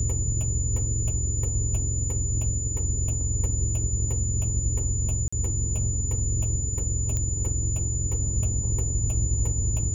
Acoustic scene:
car